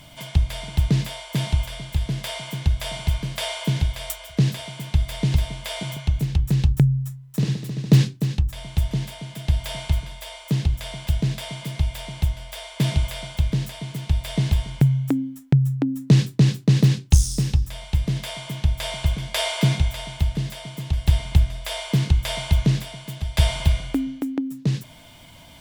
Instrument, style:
drum kit, afrocuban